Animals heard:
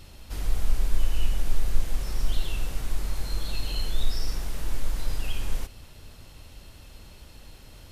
Black-throated Green Warbler, Red-eyed Vireo